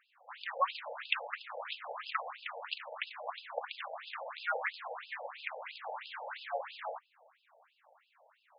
Horse Buggy Tour Guide New Orleans
Recorded with an H4n Zoom in the French Quarter New Orleans.